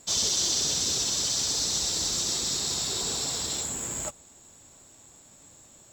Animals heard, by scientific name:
Neotibicen tibicen